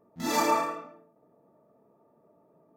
Victory or bonus sound - fake trumpet feel